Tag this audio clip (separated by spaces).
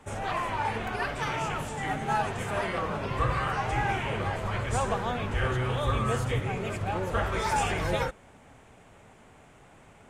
crowd minor league ambience field-recording baseball